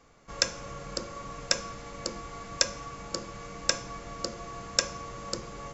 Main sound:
valve